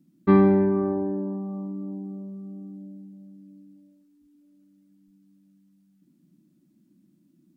G2 thin strs
Standard open G chord except the E (1st) string which has the 3rd fret held; but the only strings played are the E (1st), B (2nd), and G (3rd). Up strum. If any of these samples have any errors or faults, please tell me.
clean, guitar, nylon-guitar, open-chords